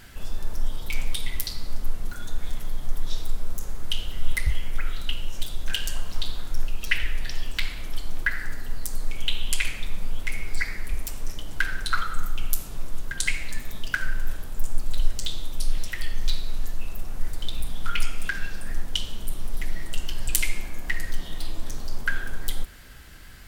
Dripping B18h30m06s08apr2013
Mono ambient of water drops recorded in an unfinished, abandoned house in spain. The room had raw concrete walls and was kind of big, hence the natural reverb. Recorded with an Sennheise ME66 Directional Mic on a Fostex FR2-LE.
Doing so, the noise should be at an acceptable level.
water, drops, building